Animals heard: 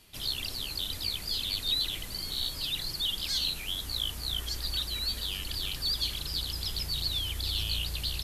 Eurasian Skylark, Hawaii Amakihi